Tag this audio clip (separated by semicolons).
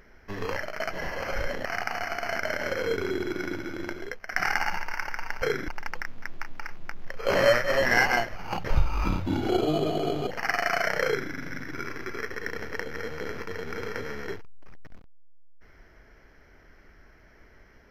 moan; sfx; voice; zombie